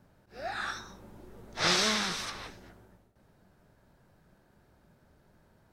popscreen test
This is a test. I asked my son to take a deep breath and blow air over a microphone from about 1 inch away. I built a home-made "zeppelin" pop-screen for my RE50 using some foam, a medium sized plastic soda bottle (with holes cut in an alternating pattern) then covered with a very fuzzy black sock. I plan to use it for outdoor recording in windy conditions.
soundeffect, human